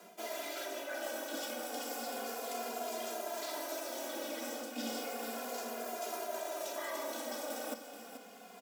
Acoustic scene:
restroom